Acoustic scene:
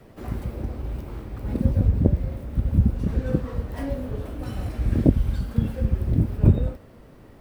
residential area